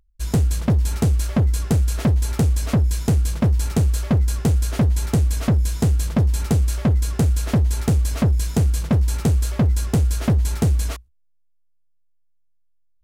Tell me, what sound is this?
Tekno Loop 1
175 BPM, made with Caustic 3.